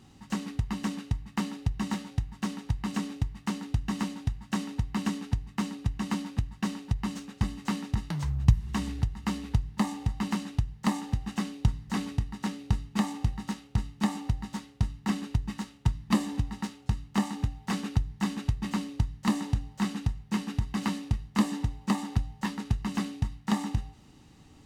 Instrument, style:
drum kit, country